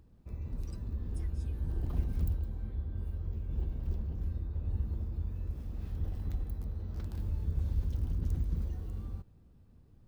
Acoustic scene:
car